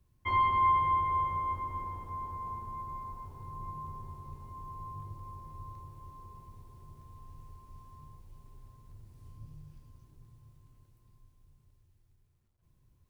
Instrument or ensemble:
grand piano